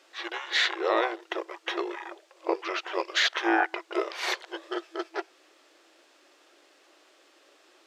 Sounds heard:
laughter, human voice